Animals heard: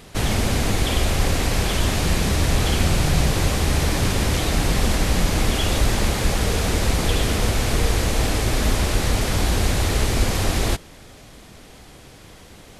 Red-eyed Vireo